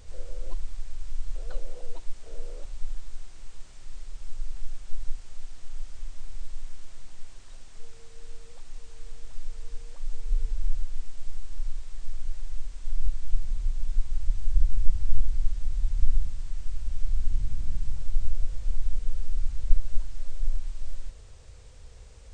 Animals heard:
Hawaiian Petrel